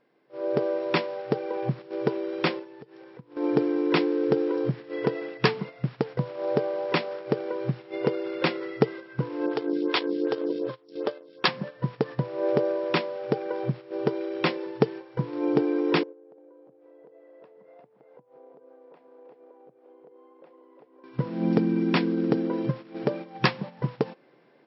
Lofi sounding beat/loop.